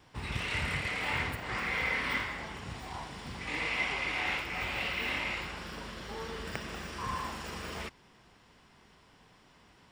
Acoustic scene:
residential area